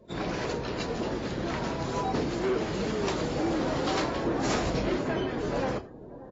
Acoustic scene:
crowded indoor